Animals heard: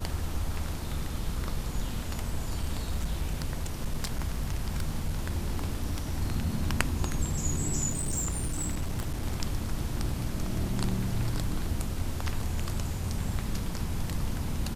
Blackburnian Warbler